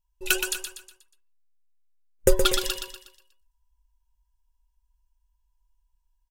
Metal water bottle - hit with finger
Hitting a metal water bottle with my index finger.
Recorded with a RØDE NT3.